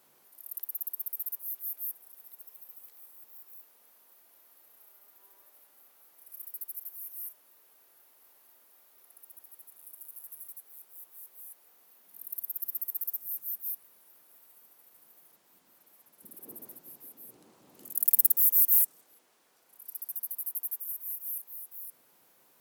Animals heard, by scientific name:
Neocallicrania selligera